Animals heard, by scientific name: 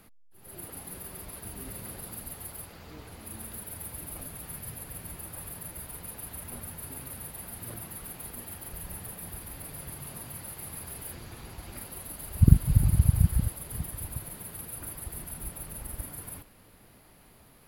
Tettigonia viridissima